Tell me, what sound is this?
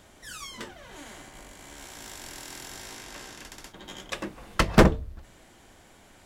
The sound of a squeaky bedroom door being opened and closed.